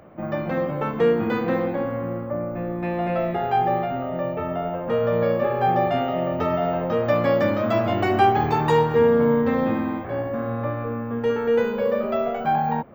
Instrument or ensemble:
solo piano